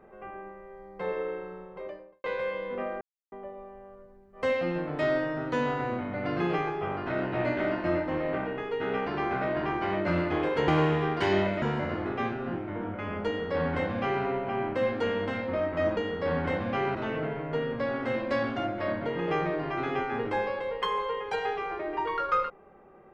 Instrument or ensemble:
solo piano